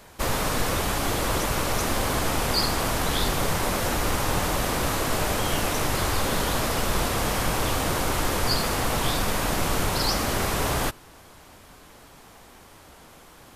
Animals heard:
Dusky Flycatcher